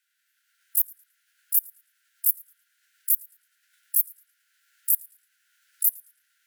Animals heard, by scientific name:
Eupholidoptera megastyla